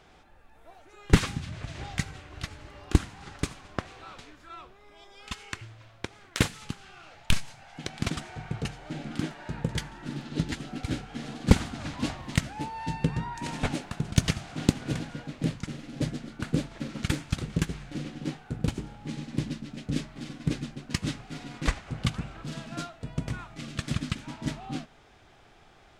CW Battle Nearby
Recorded at a US Civil War re-enactment, Oregon, USA, 2012. Black powder rifles, cannons, almost a full battle. Lots of range. Marching past about 15 feet away, up to about a football length from the action with a Tascam DR-08.
cannon, cavalry, Civil-War, field-recording, gun, rifle, war